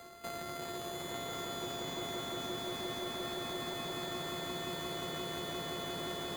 hand dryer
hand drying machine in a bathroom